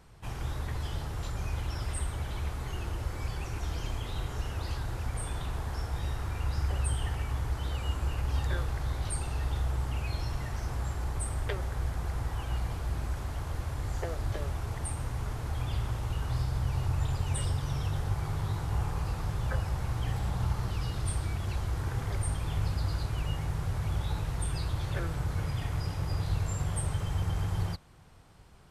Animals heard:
Song Sparrow, unidentified bird